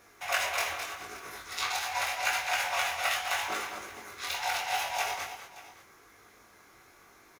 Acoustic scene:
restroom